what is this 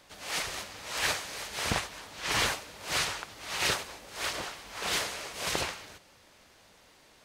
Cloth Rustle 2
Foley, Movement, Rustle